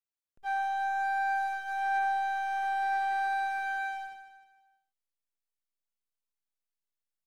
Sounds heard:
wind instrument and woodwind instrument, musical instrument, music